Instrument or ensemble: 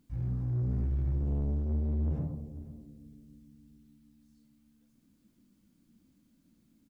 bass drum